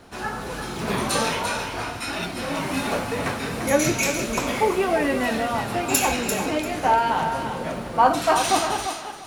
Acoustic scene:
restaurant